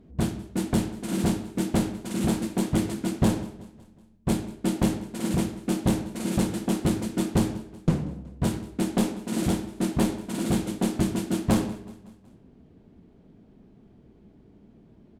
13 drum cadences
Welcome to Rome. We needed some drum cadences for Julius Caesar and I was unable to find any i really liked so we grabbed our orchestra drummer here at the theater and we came up with 13 different cadences for us including JFK's funeral march.
most are done on snare and then again on a single tom, easily looped for duration. They have no verb on them so you can add as you desire for your space
I like to know it's helping a fellow sound designer out.
cadences, drum, drums, military, percussion, toms